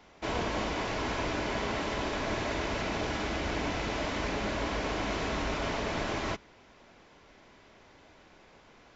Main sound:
fan